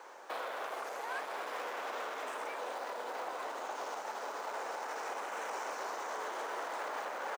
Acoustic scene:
street